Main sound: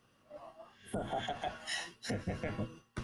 laughter